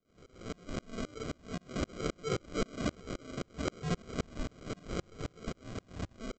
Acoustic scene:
crowded indoor